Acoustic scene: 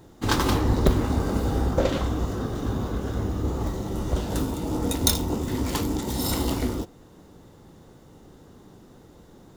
kitchen